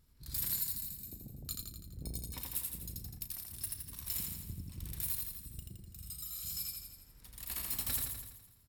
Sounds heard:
cutlery and silverware, domestic sounds and home sounds